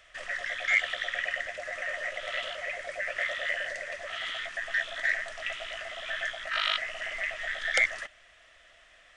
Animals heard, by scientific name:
Boana bischoffi, Rhinella icterica, Scinax perereca, Sphaenorhynchus surdus